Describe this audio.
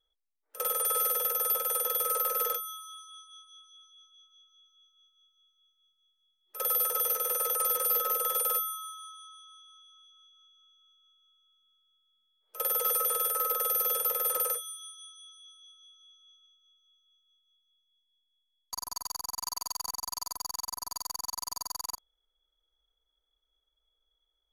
Full Matrix
for use in a streaming underground Hip Hop music video show
Matrix, Dial